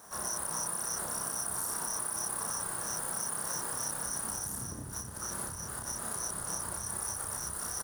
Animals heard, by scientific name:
Eumodicogryllus bordigalensis